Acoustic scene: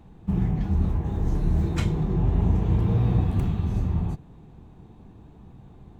bus